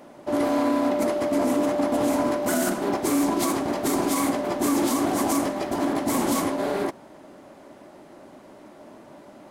recorded a summa 120 plotter